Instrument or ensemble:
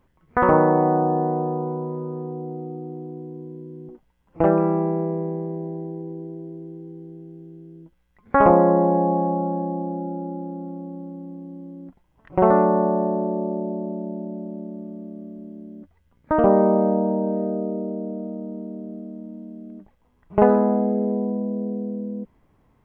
electric guitar